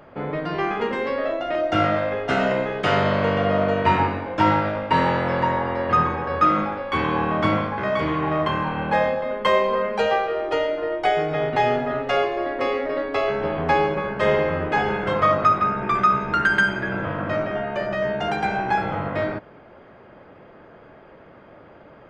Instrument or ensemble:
solo piano